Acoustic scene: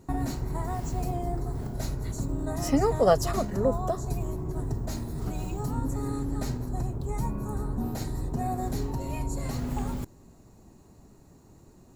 car